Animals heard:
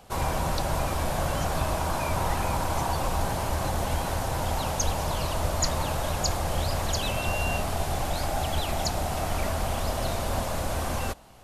Beautiful Sunbird, Blue-naped Mousebird